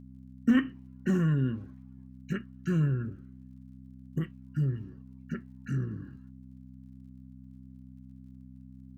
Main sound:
throat clearing